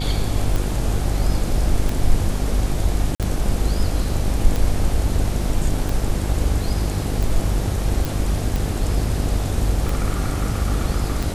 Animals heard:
Eastern Phoebe, Hairy Woodpecker, unidentified bird